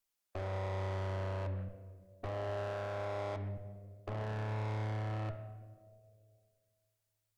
Some more Monotron-Duo sounds.
Still using the VST Tracker by MDA of Smartelectronix to provide a sub-oscillator to add to the monotron sound.
Not all sounds with the sub-oscillator sounded nice. I thought about not uploading this set, as most of the sounds are not very musically pleasant. - Althought there are a few that are ok.
Suspect that in some cases, the VST plugin is not very sucessfull at correctly tracking the pitch of the monotron sound.
Again, the last sound on the set is very unstable and wobbles a lot.